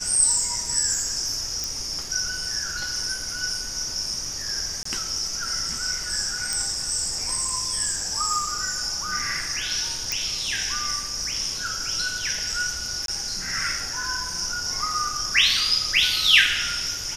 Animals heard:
Dusky-throated Antshrike, Screaming Piha, White-throated Toucan, unidentified bird